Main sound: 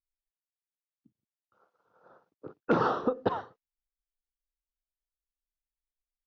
cough